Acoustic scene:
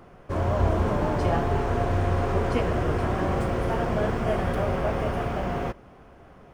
subway